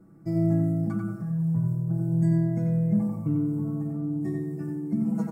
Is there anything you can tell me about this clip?
A E D E chord progression in 6 8 time
Musical instrument: YAMAHA CG-101 classical guitar
Recorder: Nexus 5 mobile phone
Software: Built-in video camera
Date: 20150505
6-8-time, A-E-D-E, chord-progression